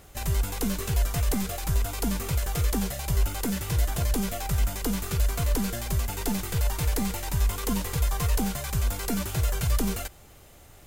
Weird electronic loop
Created with sequenced instruments within Logic Pro X.
dnb, drum-and-bass, edm, electronic, heavy, loop, loops, music